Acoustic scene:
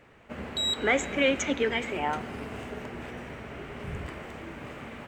subway station